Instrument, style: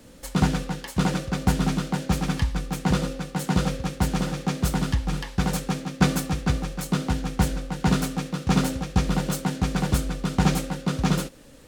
drum kit, latin